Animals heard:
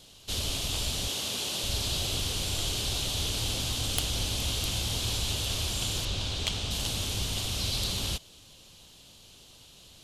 American Goldfinch